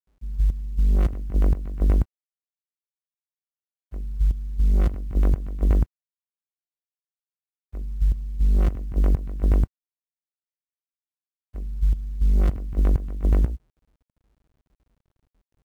aisha 09 24 10 126bpm bass bursts B
This is a synthesized bass loop I made using Ableton Live.